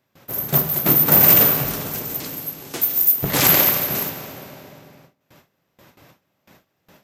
Marleys Approach
Marley approaches dragging his chains and cashboxes.
Recorded for the Stormy Weather Players' production of Dickens' "A Christmas Carol".
rattle, shake, chains